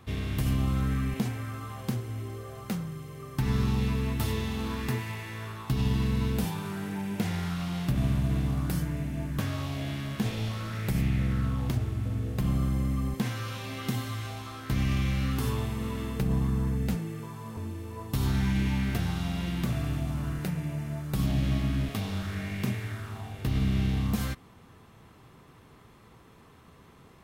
Same beat, slow (10BPM) to fast (130BPM)
Made in FL Studio
Drums + Synths